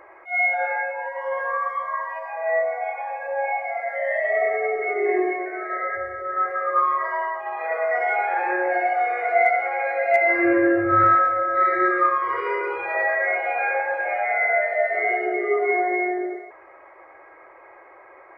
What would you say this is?
20795 djgriffin ice cream van 06-loopable
A Field Recording of an ice cream truck passing by two buildings playing the song What Child is This. The sound was originally made by djgriffin, redone once by zerolagtime, and then redone a second time by me. Added Additions: Put through low pass and high pass filters. Added reverb. And normalized a bit. Also made fully loopable. Enjoy. Comment if you want. Thanks. Made with Audacity.